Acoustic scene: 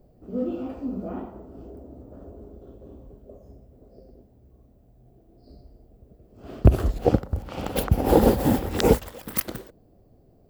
elevator